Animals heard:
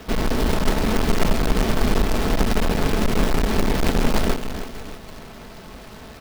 Black-throated Green Warbler